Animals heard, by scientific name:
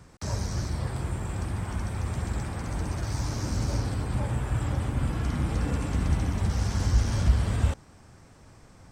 Magicicada cassini